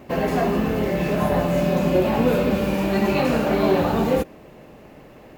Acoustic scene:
crowded indoor